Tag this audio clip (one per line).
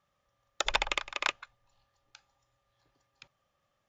device-fail
metaphor
recorded
vista
windows
xp